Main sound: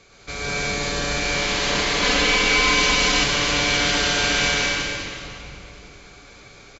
pump